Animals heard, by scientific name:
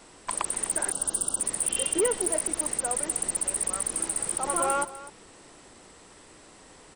Decticus albifrons